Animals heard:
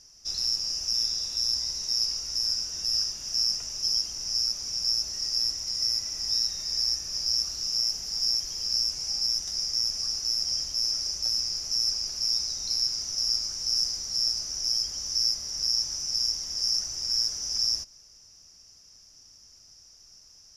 Black-faced Antthrush, Piratic Flycatcher, unidentified bird